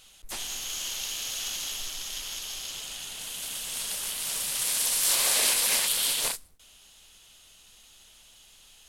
splashing the water round and round from a hose
hose, splash, water